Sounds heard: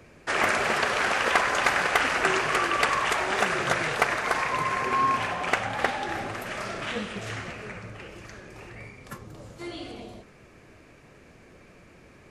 applause, human group actions